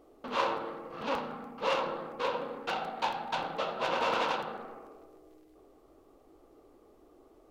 Mesh Basket 4
Some more scrapes on a mesh basket.
concrete, found-sound, hit, hits